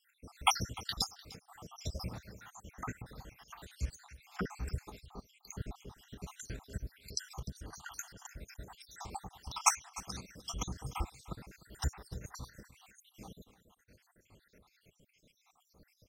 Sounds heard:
keyboard typing